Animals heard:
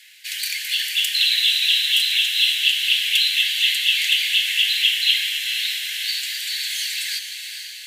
Gray Apalis